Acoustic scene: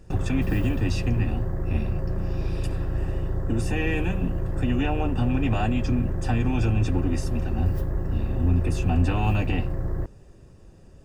car